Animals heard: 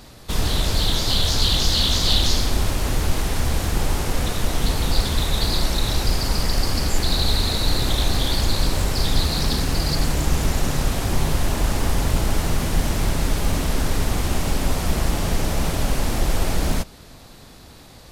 Ovenbird, Winter Wren